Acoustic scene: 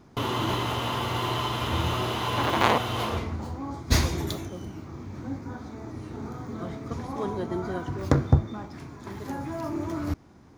cafe